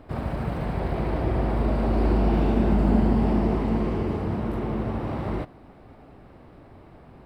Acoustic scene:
residential area